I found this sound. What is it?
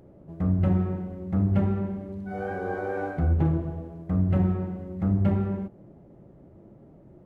Genre: Orchestra
Short Orchestra